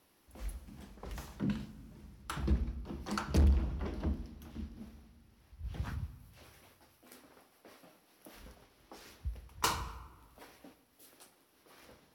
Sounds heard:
footsteps, light switch, window open close